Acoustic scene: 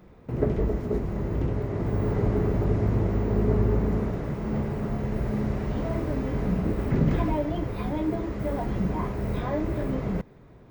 bus